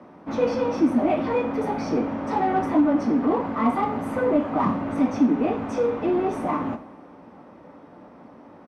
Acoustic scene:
bus